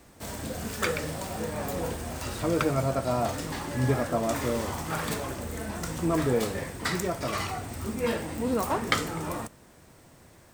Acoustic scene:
restaurant